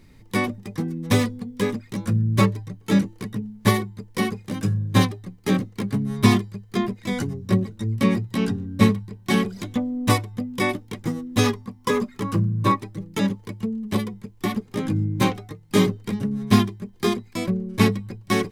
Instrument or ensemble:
acoustic guitar